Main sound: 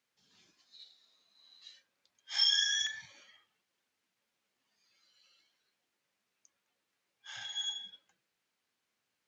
sigh